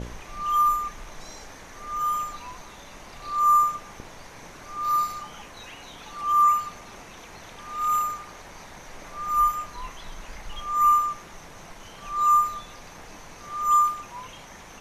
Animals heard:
Gray-backed Camaroptera, Tropical Boubou